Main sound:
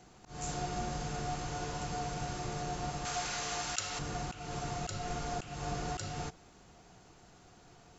valve